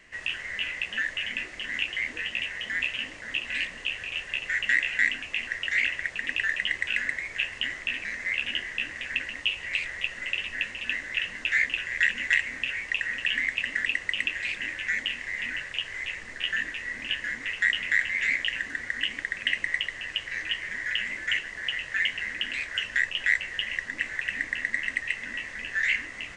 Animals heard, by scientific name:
Boana bischoffi, Leptodactylus latrans, Sphaenorhynchus surdus